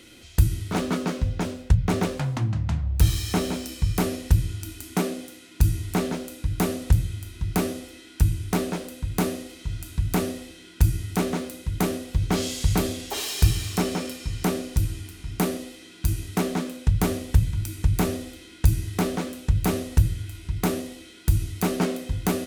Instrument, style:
drum kit, rock